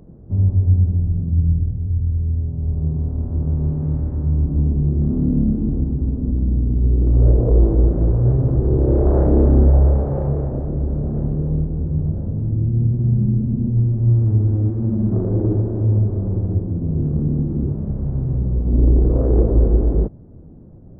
the evil arrives. horror ambience.
synthetic sound. synths used: novation v-station, arturia minimoog-V.
ambience, creepy, fear, horrifying, horror, monster, scary, science, thrill, thriller